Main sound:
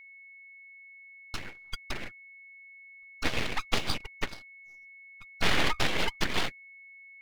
cough